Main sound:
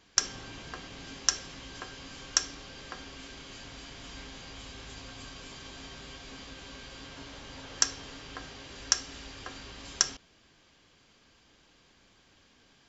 valve